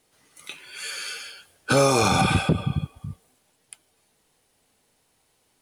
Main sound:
sigh